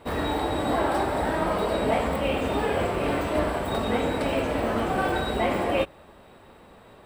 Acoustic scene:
subway station